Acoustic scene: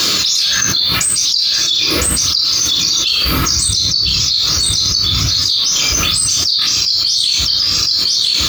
park